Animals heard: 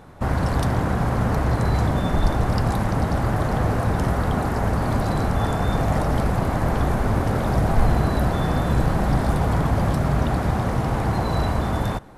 Black-capped Chickadee